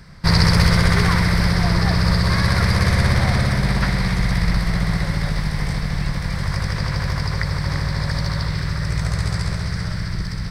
DLRG Trecker am Rhein
a tractor of the DLRG organisation pulling out a little motorboat from the river rhine in cologne in summer 2008.
field-recording, motor, rhine, tractor